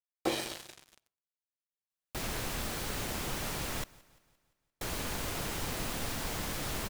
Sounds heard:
crash cymbal, cymbal, percussion, musical instrument, music